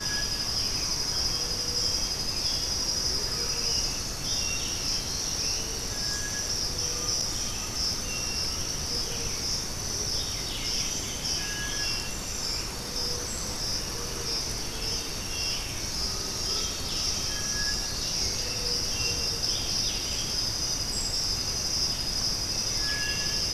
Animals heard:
Black-billed Thrush, Buff-throated Saltator, Striped Cuckoo, Thrush-like Wren, Undulated Tinamou, White-winged Becard